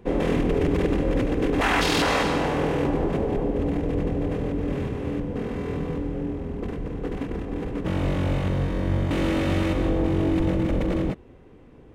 ambient 0005 1-Audio-Bunt 3
ambient, breakcore, bunt, digital, DNB, drill, electronic, glitch, harsh, lesson, lo-fi, loop, noise, NoizDumpster, rekombinacje, space, square-wave, synthesized, synth-percussion, tracker, VST